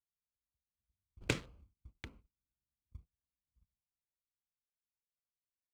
A hat being thrown the floor
floor, hat, impact